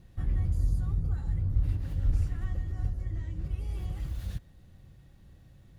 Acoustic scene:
car